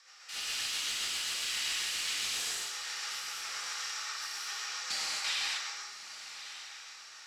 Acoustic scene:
restroom